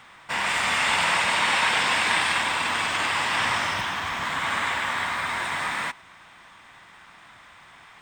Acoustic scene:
street